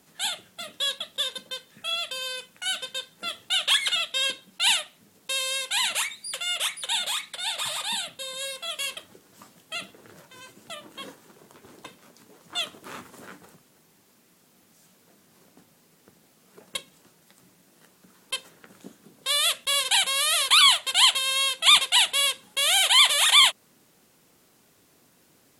Our dog was playing with one of these squeaky toys.
puppy, dog, field-recording